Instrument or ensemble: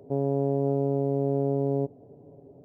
trombone